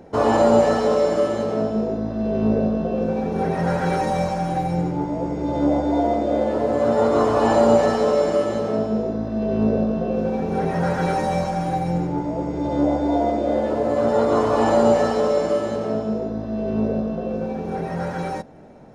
Blade Runner Type Ambient
THE DARK FUTURE
Dark Suspenseful Sci-Fi Sounds
Just send me a link of your work :)
loop, evolving, divine, space, pad, ambient, experimental, drone, soundscape, Future, runner, smooth, artificial, dream, blade, dreamy, multisample